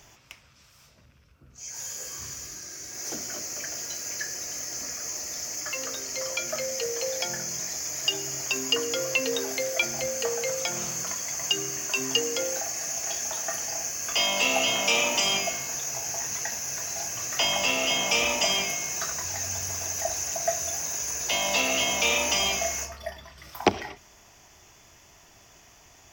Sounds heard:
phone ringing, running water